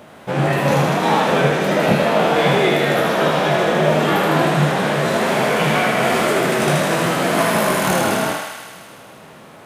Outside bar packed with hundreds of people
Outside bar in Cannes packed with hundreds of people, advertising festival